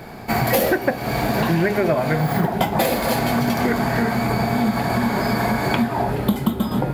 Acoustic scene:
cafe